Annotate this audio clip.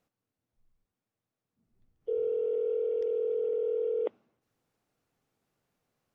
Telephone, speaker, rings, voice mail beeps, cell, 10
Earpiece perspective, ringing, voice-mail (2010). Sony M10.
rings, telephone, voice-mail